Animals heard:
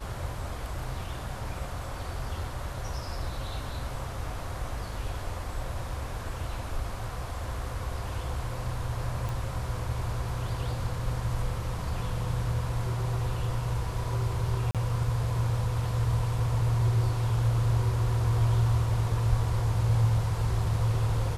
Black-capped Chickadee, Red-eyed Vireo